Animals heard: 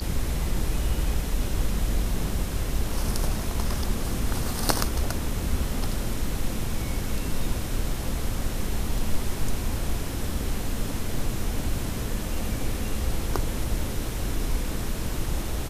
Hermit Thrush